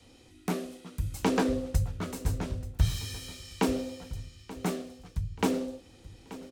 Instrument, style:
drum kit, funk